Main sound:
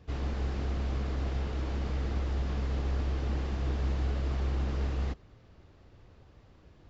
fan